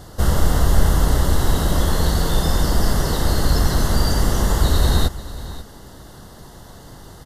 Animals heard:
Winter Wren